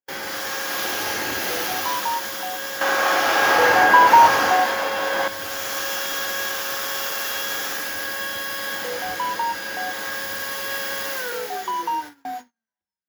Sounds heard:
phone ringing, vacuum cleaner